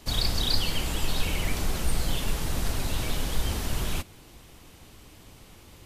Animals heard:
Mourning Warbler, Red-eyed Vireo